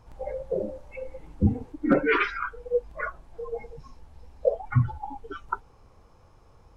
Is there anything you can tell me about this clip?
Part 1 of 3, Burbling.
While on Skype, someone I was calling left the mic on while he packed for a trip. A transmission error caused a unique distortion effect while he was moving gear and typing.
These are the background burbling sounds, caused by low-level signal being artificially enhanced by Skype... possibly.